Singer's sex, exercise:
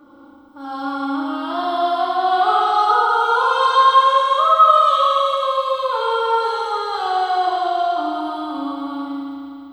female, scales